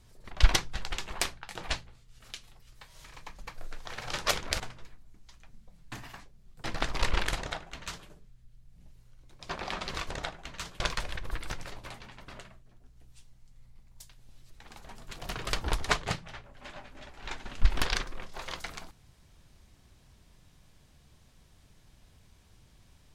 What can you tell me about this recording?
The sound of some paper being moved
fly, foley, paper, wings